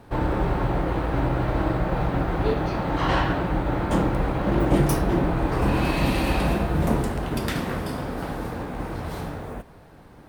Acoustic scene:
elevator